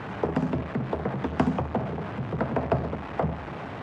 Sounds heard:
keyboard typing